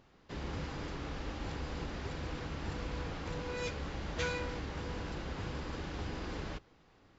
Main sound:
slide rail